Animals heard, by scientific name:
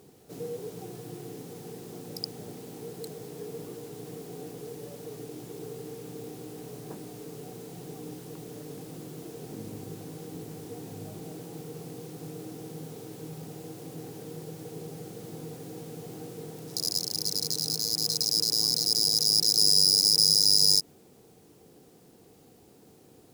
Pteronemobius lineolatus